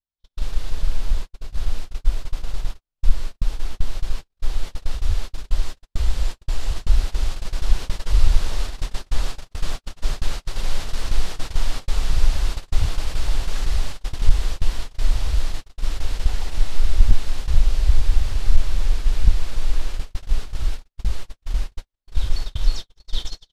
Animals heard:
Black-and-white Warbler, Ovenbird